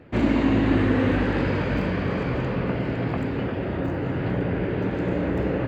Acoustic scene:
street